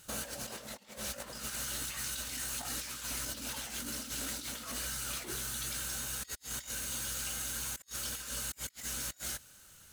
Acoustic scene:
kitchen